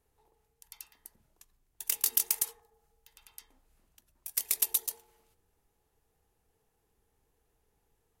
Here are the sounds recorded from various objects.
mysounds, france, square, rennes